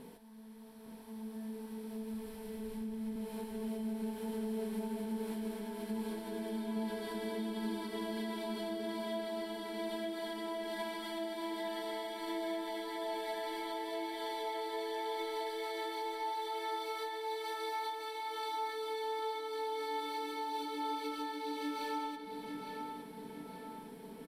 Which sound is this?
An ethereal sound made by processing female singing. Recording chain - Rode NT1-A (mic) - Sound Devices MixPre (preamp)
atmospheric, blurred, choir, emotion, ethereal, experimental, female, floating, girl, synthetic-atmospheres, vocal, voice